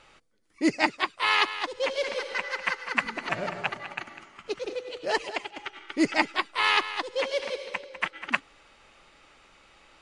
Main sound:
laughter